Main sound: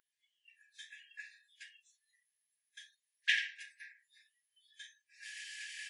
power drill